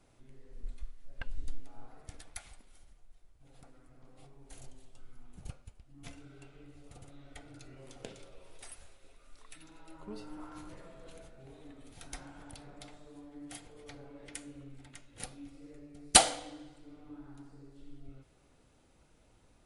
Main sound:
bicycle